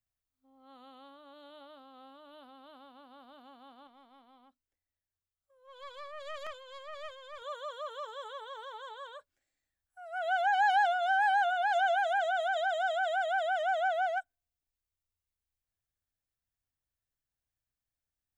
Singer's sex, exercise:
female, long tones